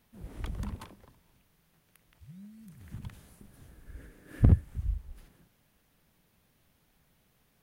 Cellphone / Smartphone / Mobile Vibration with and without interferences
Recorded with Olympus LS 14 under a blanket and on a piece of wood.
alert, cell, cellphone, handy, mobile, phone, Smartphone, vibration